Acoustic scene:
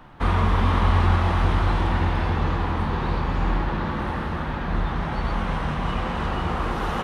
street